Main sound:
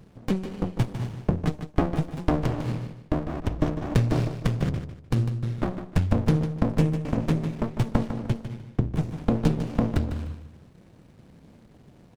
guitar